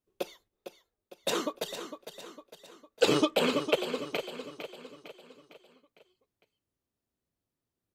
Typical recording of a human coughing
cold, cough, coughing, disease, human, ill, sick, sickness, unhealthy